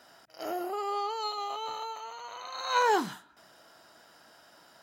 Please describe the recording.
build up then release 2
An older midwestern woman voices herself gathering energy before releasing a powerful energy ball attack (this was for a video game).
recorded with ICD UX560
Recorded with ICD UX560, possibly while using a deadcat.
acting, american, build-up, english, exertion, female, game, grunt, pain, power, power-up, video-game, vocal, voice, voice-act, voice-acting, woman